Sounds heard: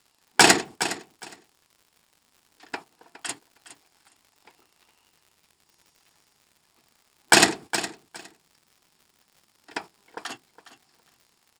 motor vehicle (road), vehicle